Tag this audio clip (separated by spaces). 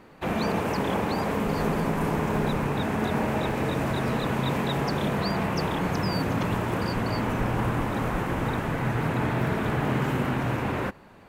Omsk park Russia victory-park birds bird town hum traffic athmosphere cars noise field-recording city